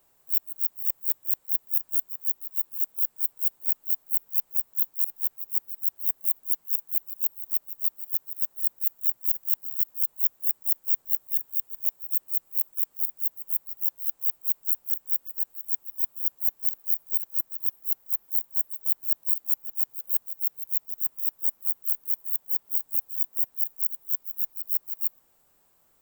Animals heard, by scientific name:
Zeuneriana abbreviata